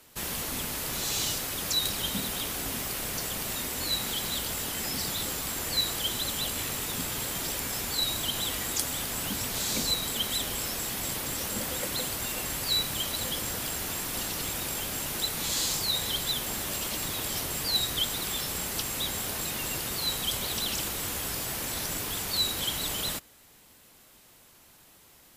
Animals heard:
Red-backed Scrub-Robin